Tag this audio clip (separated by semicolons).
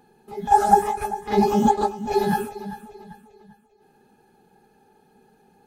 multisample; loop; vocoded; vocal